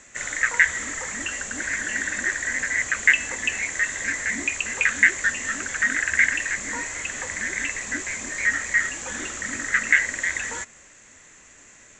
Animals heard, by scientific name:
Boana bischoffi, Boana faber, Leptodactylus latrans